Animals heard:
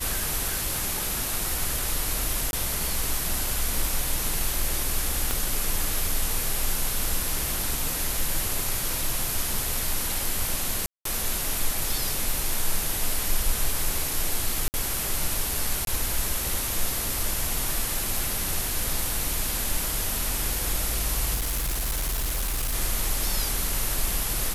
Hawaii Amakihi